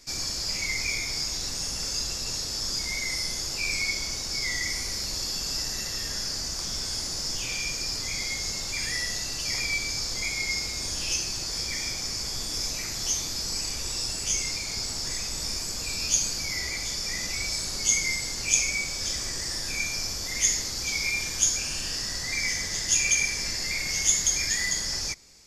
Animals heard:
Amazonian Barred-Woodcreeper, Cinnamon-throated Woodcreeper, Hauxwell's Thrush, unidentified bird